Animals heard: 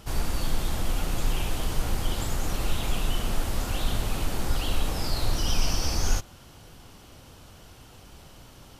Black-capped Chickadee, Black-throated Blue Warbler, Black-throated Green Warbler, Red-eyed Vireo